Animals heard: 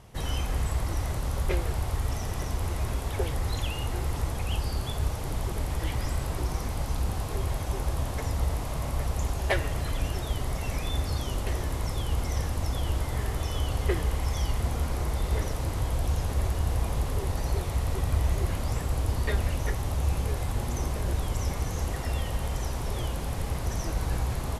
Eastern Kingbird, Gray Catbird, Northern Cardinal